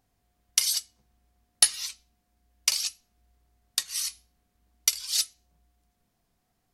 Metal Scraping Metal
Sound of two swords swiping against one another
metal, scraping, swords